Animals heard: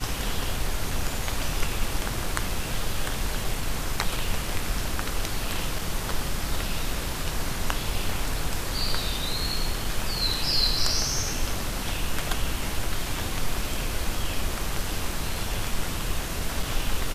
Black-throated Blue Warbler, Eastern Wood pewee, Red-eyed Vireo